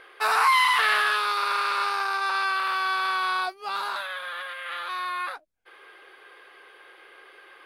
Sad cry 3
Just so sad about something.
Recorded with Zoom H4n
acting, agony, anguish, clamor, cries, cry, distress, emotional, grief, heartache, heartbreak, howling, human, loud, male, pain, sadness, scream, screech, shout, sorrow, squall, squawk, ululate, vocal, voice, wailing, weep, yell